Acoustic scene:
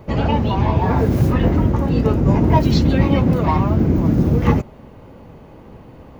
subway